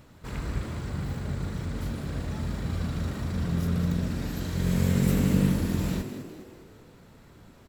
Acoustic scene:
street